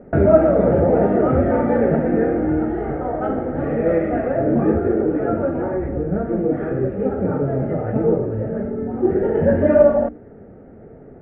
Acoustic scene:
crowded indoor